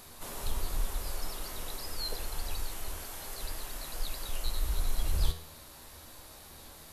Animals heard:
Eurasian Skylark